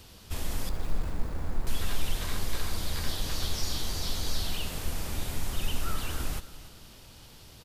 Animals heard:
American Crow, Ovenbird, Red-eyed Vireo